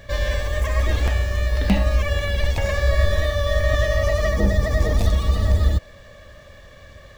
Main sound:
mosquito